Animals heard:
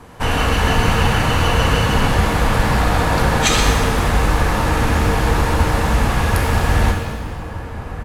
Common Grackle, Northern Flicker